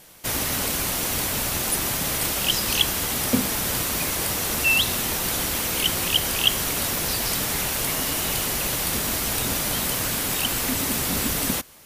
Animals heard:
Red-backed Scrub-Robin, Yellow-breasted Apalis